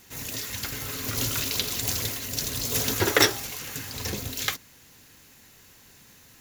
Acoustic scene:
kitchen